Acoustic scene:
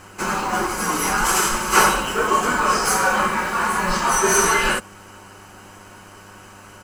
cafe